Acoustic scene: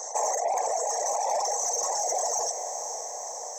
subway